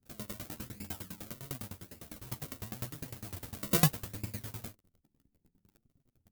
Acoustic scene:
car